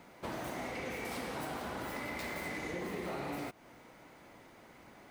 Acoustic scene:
subway station